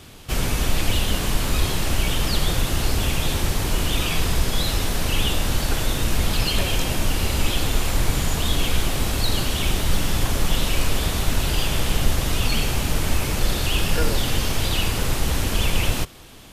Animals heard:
Black-throated Green Warbler, Blue-headed Vireo, Red-eyed Vireo